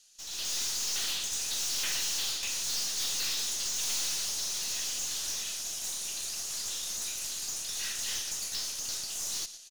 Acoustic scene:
restroom